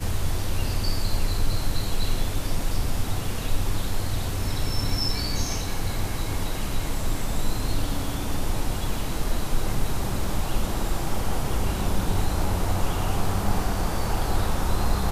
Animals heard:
Black-throated Green Warbler, Eastern Wood pewee, Unknown, White-breasted Nuthatch